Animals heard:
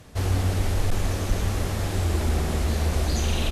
House Wren